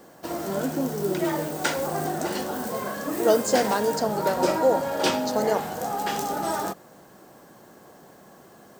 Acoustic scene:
restaurant